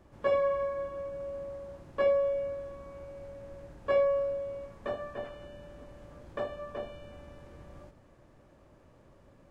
081011 03 tuning piano background noise
piano tuner is working, closer recording than previous attempt, in front of Yamaha grand piano